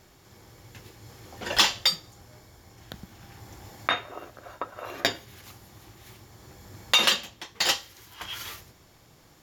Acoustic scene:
kitchen